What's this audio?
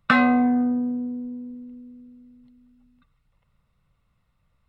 Tones from a small electric kalimba (thumb-piano) played with healthy distortion through a miniature amplifier.
amp, bleep, blip, bloop, contact-mic, electric, kalimba, mbira, piezo, thumb-piano, tines, tone